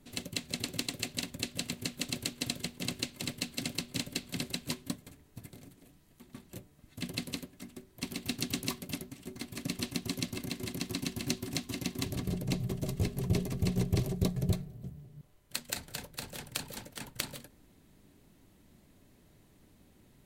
recording of typing on a manual typewriter, a couple of small jams